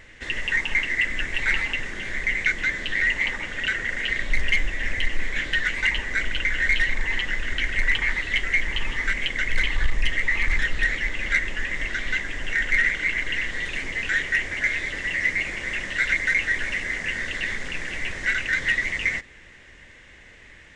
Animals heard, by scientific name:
Boana bischoffi, Boana prasina, Scinax perereca, Sphaenorhynchus surdus